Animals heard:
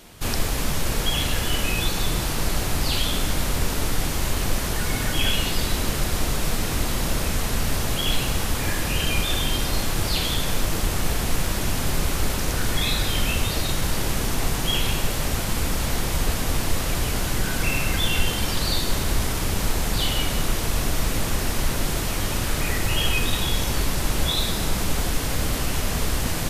Blue-headed Vireo, Hermit Thrush